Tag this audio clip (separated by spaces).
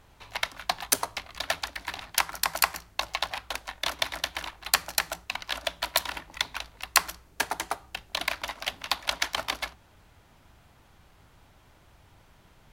Keyboard Typing computer